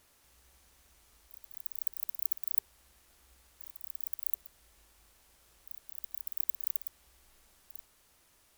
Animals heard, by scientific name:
Barbitistes yersini